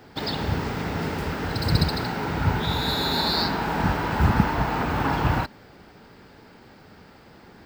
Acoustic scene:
street